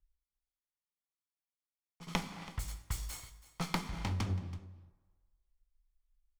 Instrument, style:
drum kit, funk